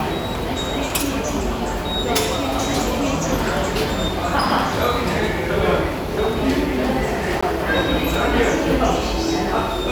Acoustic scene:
subway station